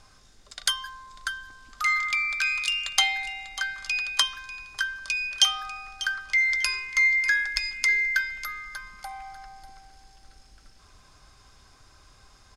MrM MusicBox BlackSwan Ceramic
Music box revolved on a 12" x 12" ceramic tile.
Edited with Audacity. Recorded on shock-mounted Zoom H1 mic, record level 62, autogain OFF, Gain low. Record location, inside a car in a single garage (great sound room).